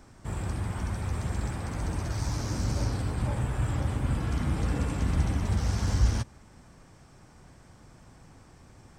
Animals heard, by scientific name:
Magicicada cassini